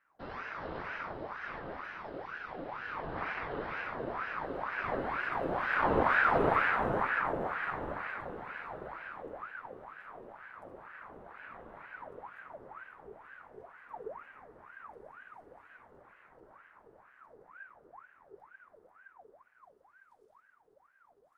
Airbus A340-500 takeoff
Airbus A340-500 taking off; engine type is likely Rolls-Royce Trent 500.